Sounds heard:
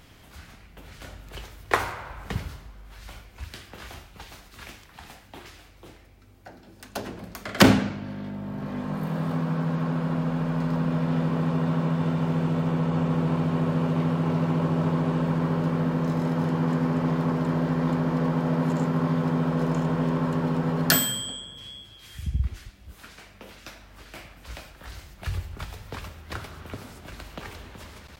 footsteps, microwave